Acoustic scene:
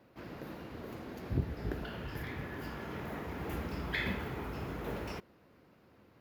subway station